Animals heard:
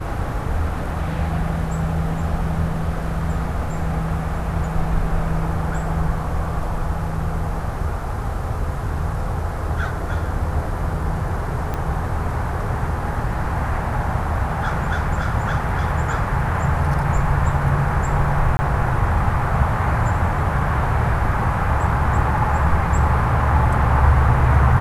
American Crow, Black-capped Chickadee